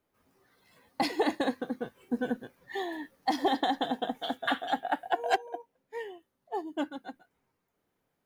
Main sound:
laughter